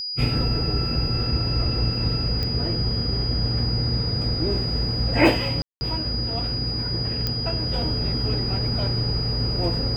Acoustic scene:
subway